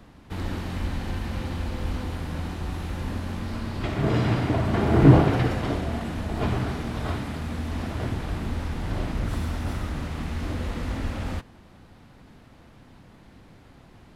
Sounds from the construction site.